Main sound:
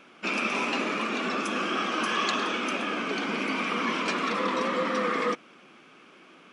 ship or boat